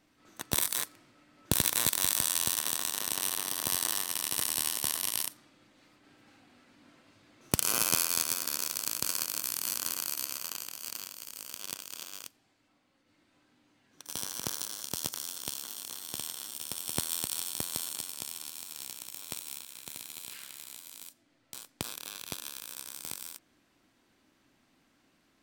Welding MIG metal light
MIG welding process